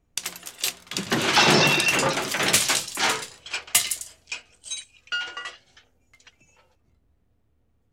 built for a show called Room Service, this cue was one of three choices for an effect. It has coathangers, boxes, etc crashing down. Some glass added
walking, closet, into, a